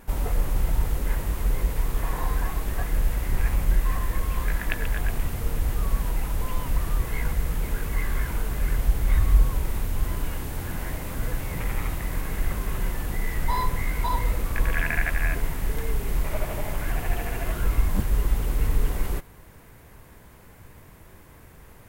Scottish Highland
This is what I would call propper "field"-recording. This track was
recorded in the middle of April 2007 in Perthshire / Scotland. It all
sounds pretty scottish to me.
The gear I used was an AT 822 microphone with a windshield, a Prefer preamp and the Sony TCD - D 8 DAT recorder with the SBM device.